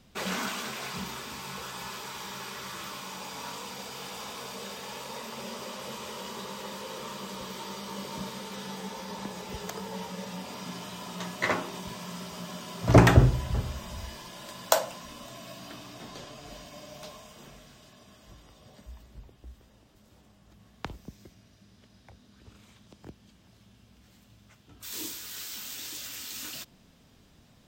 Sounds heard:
door open close, footsteps, light switch, running water, toilet flushing